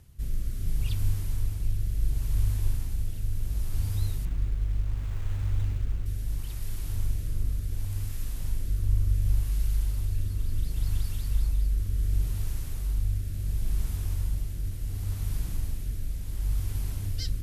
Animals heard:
Hawaii Amakihi, House Finch